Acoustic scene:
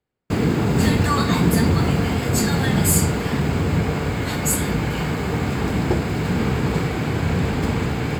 subway